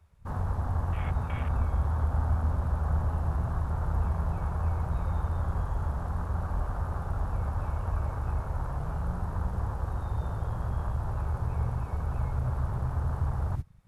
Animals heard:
Black-capped Chickadee, Tufted Titmouse